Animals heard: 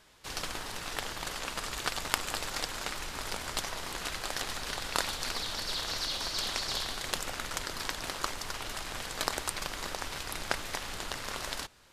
Ovenbird